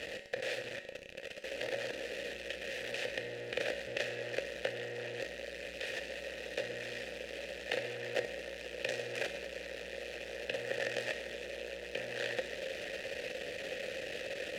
Shorted out leads of a 12volt transformer. SM58 to Mackie to Extigy sound card